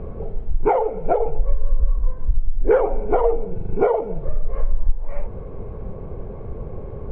Cão latindo (fraco)
Cachorro latindo (fraco)
latido, cachorro, barking